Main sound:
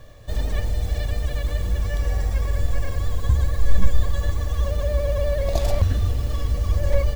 mosquito